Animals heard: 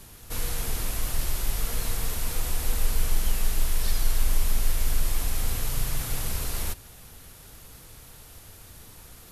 Hawaii Amakihi